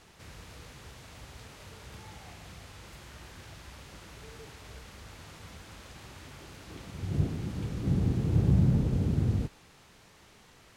gewitter berlin
stereo recording of a thunderstorm. enjoy.
field-recording, rain